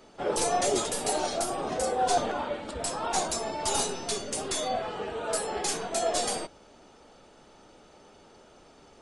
Ambient battle noise: swords and shouting
The ambient battle noise of medieval warfare: angry men shouting at each other and clanging their swords together. Mixed together (and re-published with permission) from the following sources:
(Yes, the angry men shouting is actually taken from the stock exchange. Note that this might work best layered with music, to help mask this fact.)
battle, swords, fighting, shouting, clanging, warfare, medieval, sword, angry, yelling, knights, fight